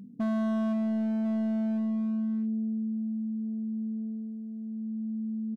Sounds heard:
bass guitar, guitar, plucked string instrument, musical instrument, music